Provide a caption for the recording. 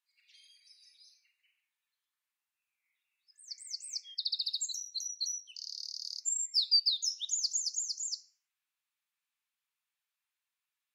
Wren Birdsong
A wren (the same one I presume) has been waking me up at dawn each morning in the springtime with this virtuosic song for the past four years. Its concert season normally begins in late March/April and winds down in late May.
Recorded using a Sony PCM D100.
bird, birds, bird-song, birdsong, dawn-chorus, nature, spring, wren